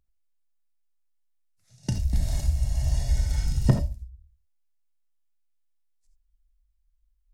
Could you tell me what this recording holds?
Moving the grave stone(3lrs,mltprcssng)
The sound of a gravestone slab being dragged. Various movement variations. Enjoy it. If it does not bother you, share links to your work where this sound was used.
sound, monument-stone, rubble, grave-stone, rumble, scary, movie, tomb-stone, cinematic, sound-design, grave, film, stones, rocks, horror, gravel, pebbles, sfx, sarcophagus, foley, creepy, stone, slab, sinister, tomb, sound-effect, effect, thrill, game